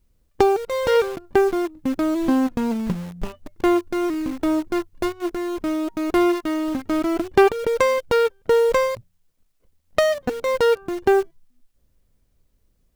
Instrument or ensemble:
acoustic guitar